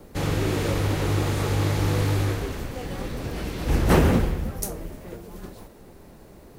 Sounds recorded whilst boarding the Budapest metro.